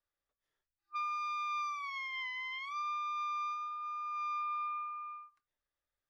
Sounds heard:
wind instrument and woodwind instrument, musical instrument, music